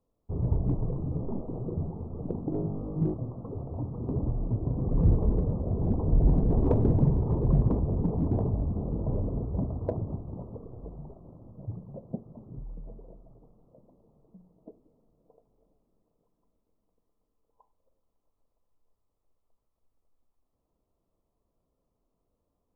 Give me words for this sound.
Simulated underwater landslide, made from my Ploppy_1 to 4 series field-recordings.
submerged-quake, earthquake, earth, bubble, quake, tecktonic, tsunami, foley, titanic, sinking, water